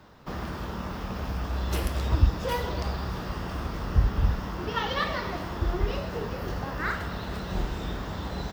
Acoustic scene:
residential area